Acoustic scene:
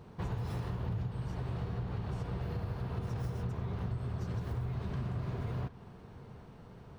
car